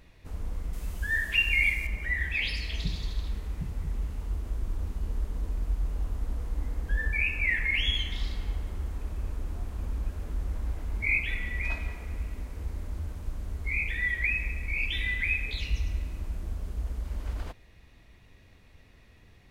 The best time of year to record those blackbirds is the springtime. This track was recorded in the middle of April.
For this I use some Panasonic microphone capsules, I had fixed to a board, which are about 50 cm apart, covered with a DIY windshield, the rather good FEL Battery Microphone Amplifier BMA1 and the iriver ihp-120 recorder.